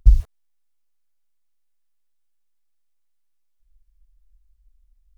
Dirty Tony's Kick Drum Mx 075
This is the Dirty Tony's Kick Drum. He recorded it at Johnny's studio, the only studio with a hole in the wall!
It has been recorded with four mics, and this is the mix of all!
realistic, raw, punk, tonys, drum, dirty, kit, kick, pack, tony